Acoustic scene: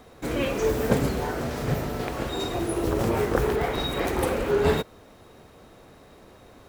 subway station